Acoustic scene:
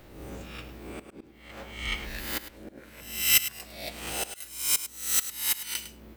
kitchen